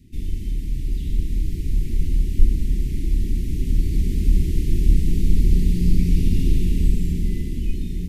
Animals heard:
American Crow, Blue-headed Vireo, Hermit Thrush, Northern Parula, Red-winged Blackbird